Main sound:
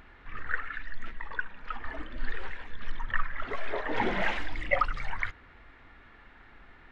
waves